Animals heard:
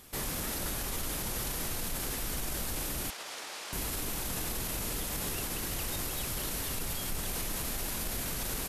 House Finch